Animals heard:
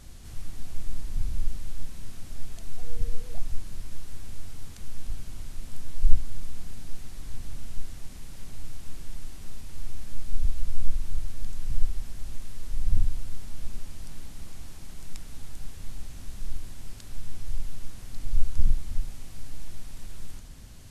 Hawaiian Petrel